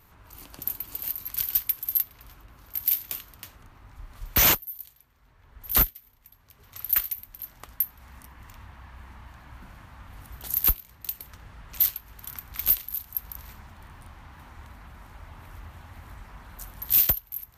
me smashing my bicycle chain against various surfaces.